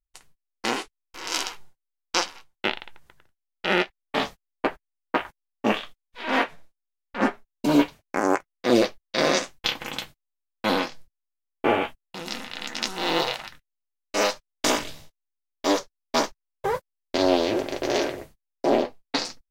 High quality studio Fart sample. From the Ultimate Fart Series. Check out the comination samples.